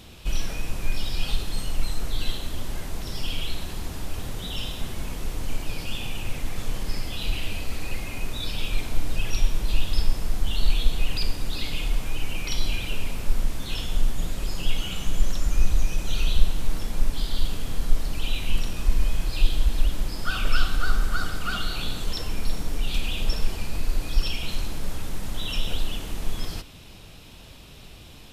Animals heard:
American Crow, American Robin, Black-and-white Warbler, Hairy Woodpecker, Pine Warbler, Red-eyed Vireo, Tufted Titmouse